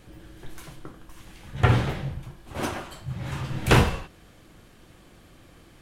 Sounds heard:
drawer open or close, domestic sounds and home sounds